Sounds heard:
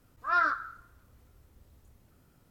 crow, bird, wild animals, animal